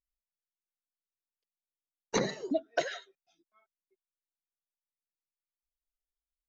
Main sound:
cough